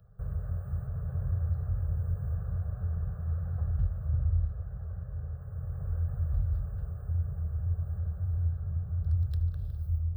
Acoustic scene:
car